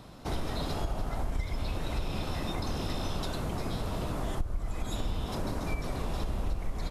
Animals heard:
Common Grackle, Red-winged Blackbird